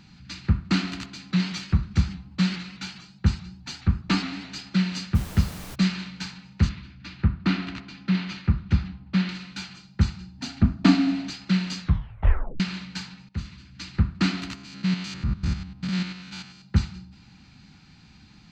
slow simple drum loop.
drum, drumloop, drums, slow